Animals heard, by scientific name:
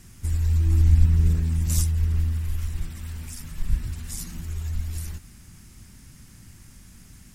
Chorthippus brunneus